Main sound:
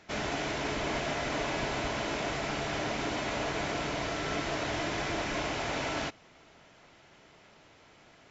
fan